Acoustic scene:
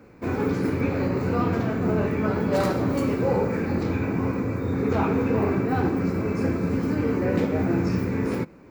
subway station